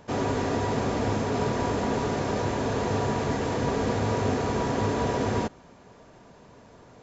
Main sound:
fan